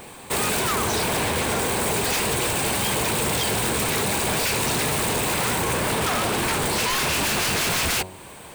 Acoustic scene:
park